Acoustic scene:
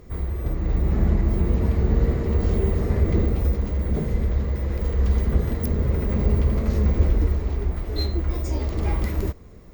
bus